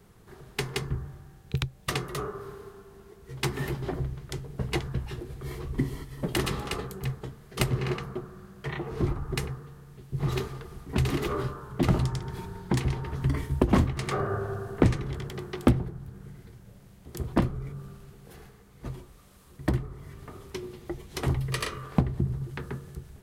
Attic Door Springs 2 (climbing the ladder)
The springs on this ceiling door were super metallic so I wanted to record them, sorry for any time I touch the mic!
metal, close, wood, foley, wooden, attic, thump, door, resonant, springs, squeak, open, metallic, creak